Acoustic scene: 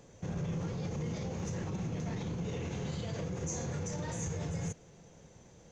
subway